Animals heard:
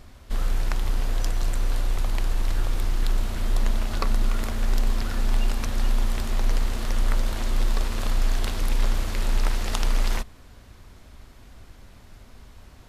Hermit Thrush